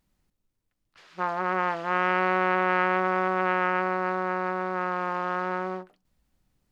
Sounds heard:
trumpet, brass instrument, musical instrument, music